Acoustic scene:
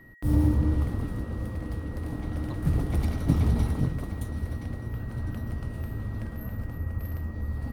bus